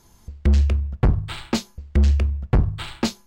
This is one of my first drum loops. Made by cutting and pasting samples in MS sound recorder. I turned out pretty good, though.